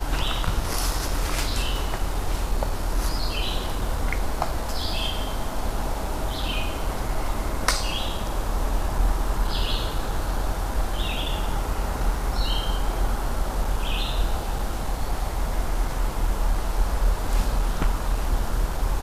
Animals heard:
Eastern Wood pewee, Red-eyed Vireo